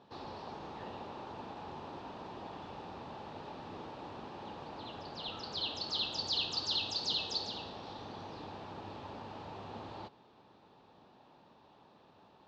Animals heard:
Black-throated Blue Warbler, Chestnut-sided Warbler, Ovenbird